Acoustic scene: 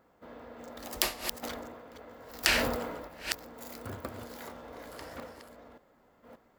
kitchen